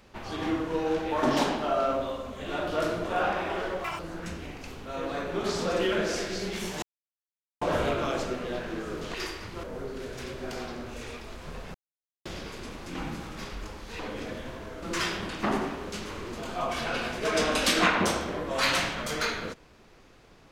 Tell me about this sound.
film set roomy voices and gaffers working thuds, gels rolling up in large hall1
voices, film, working, set, crew, gaffers, roomy